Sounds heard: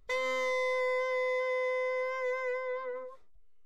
wind instrument and woodwind instrument, musical instrument, music